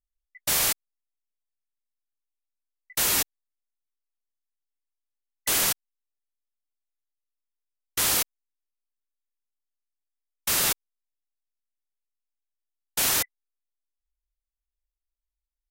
pag opacity 1
Sound opacity (second example on sound transparency and opacity)
This sound sample is a companion to my talk and paper presented at FOTEO ("Faire oeuvre, transparence et opacité") at Université Laval, Visual Art Department, May 2008. The paper title is: "Transparence sonore : acoustique physique; opacité sonore : un phénomène psychoacoustique; implications en création sonore".
This example illustrates the "sound opacity" associated with psychoacoustic masking. A target (small tone) is presented with a mask (noise). Depending on the temporal position of the target in relation with the mask, the target is masked or not. In this example, the target is presented first, then closer to the mask, then with the mask, and finally after the mask. Masking, is what I presented as sound opacity in my talk.
sound-opacity, philippe-aubert, gauthier